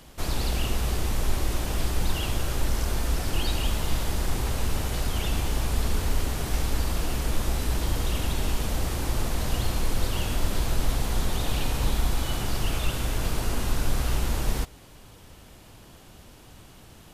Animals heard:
Red-eyed Vireo, Wood Thrush